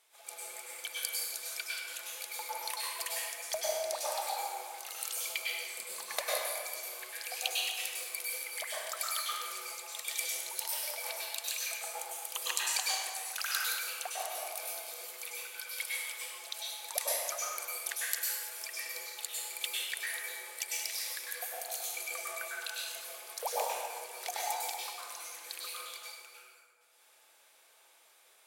Medium Speed, Irregular Dropping Water
Single Small Fountain recording, with Zoom H4